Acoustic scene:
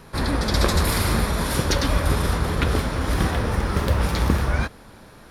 residential area